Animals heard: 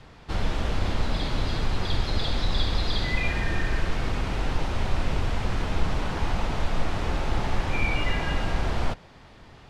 Ovenbird, Wood Thrush